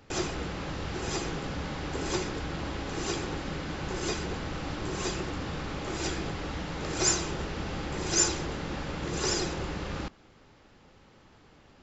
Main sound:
slide rail